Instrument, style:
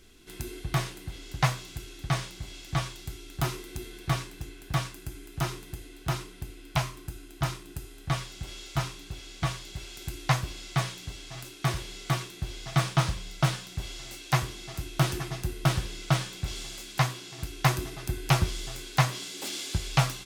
drum kit, rock